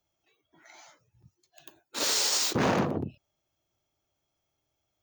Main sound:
sniff